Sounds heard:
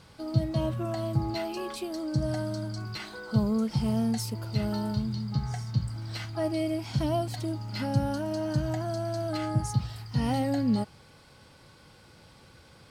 female singing, singing, human voice